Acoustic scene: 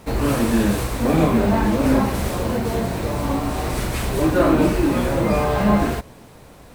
cafe